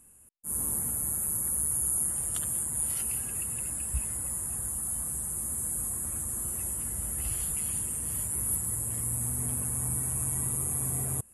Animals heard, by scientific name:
Diceroprocta apache